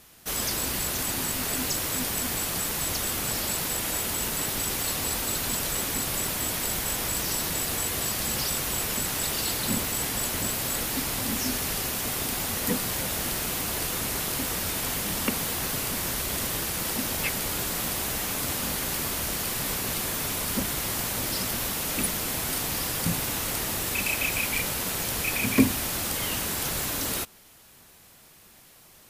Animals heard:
Black-throated Barbet